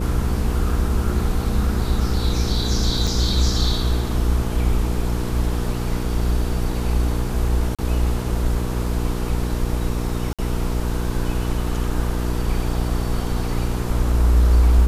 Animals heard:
Dark-eyed Junco, Ovenbird